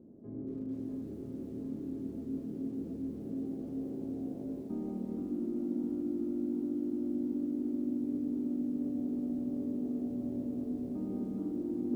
YZ7tomisssomebody
beauty, feelings, longing, mode, sad